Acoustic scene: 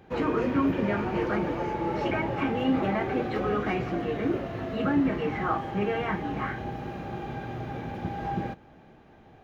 subway